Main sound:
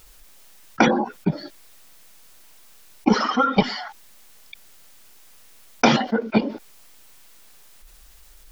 cough